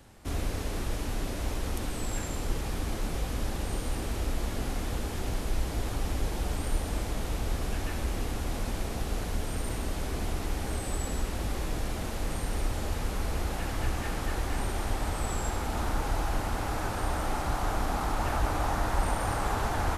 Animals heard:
American Robin